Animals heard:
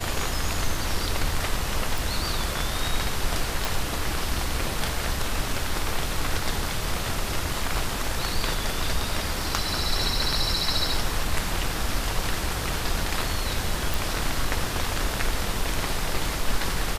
Brown Creeper, Eastern Wood pewee, Pine Warbler